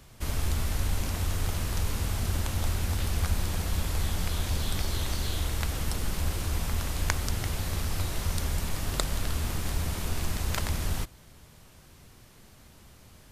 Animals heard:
Black-throated Blue Warbler, Ovenbird